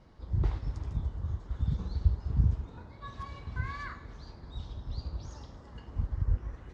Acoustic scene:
park